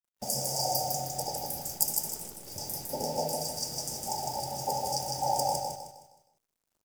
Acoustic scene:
restroom